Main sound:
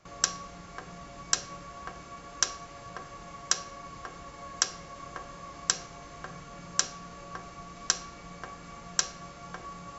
valve